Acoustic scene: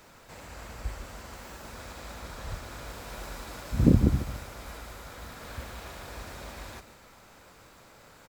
street